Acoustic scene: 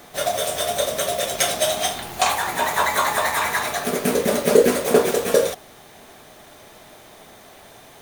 restroom